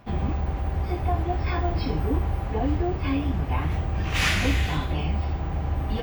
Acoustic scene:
bus